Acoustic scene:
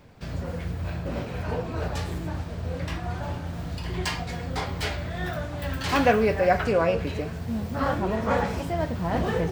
restaurant